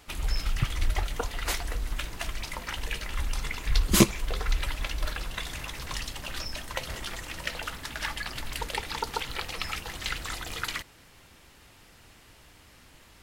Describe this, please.
spring bees chickens dogs walking breeze water
This was recorded in the Spring of 2018 in a back garden (yard) on a Zoom H1.
Please tag your link if you use this sound.